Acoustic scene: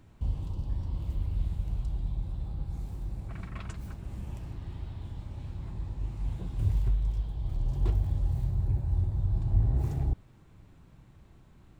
car